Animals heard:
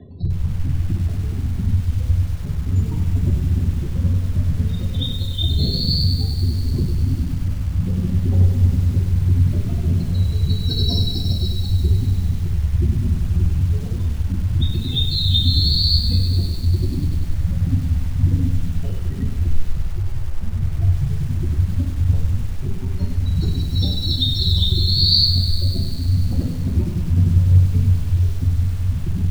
Black-throated Blue Warbler, Blackburnian Warbler, Ovenbird, Pine Warbler, Red Squirrel, Red-breasted Nuthatch, Wood Thrush